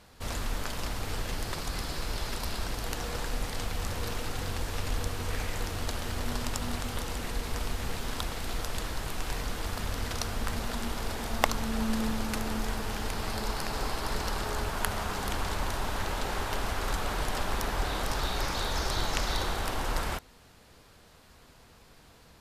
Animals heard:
Ovenbird, Pine Warbler